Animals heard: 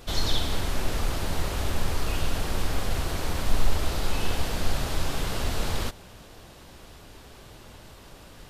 Ovenbird, Red-eyed Vireo